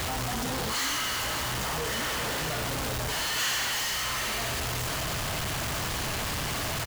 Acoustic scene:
restaurant